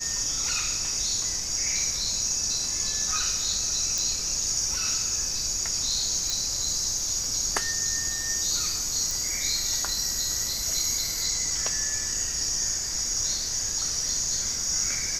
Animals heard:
Buff-throated Woodcreeper, Rufous-fronted Antthrush